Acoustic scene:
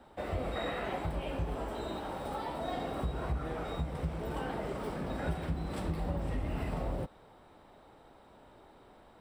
subway station